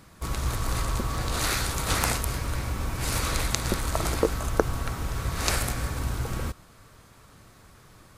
Raw recordings of guts making digestion noises, unedited except to convert usable format.
gas, intestines, rumbling